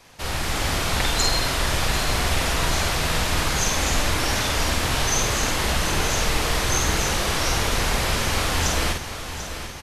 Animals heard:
Yellow-crowned Euphonia